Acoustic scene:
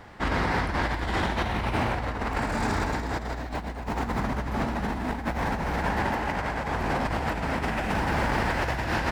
street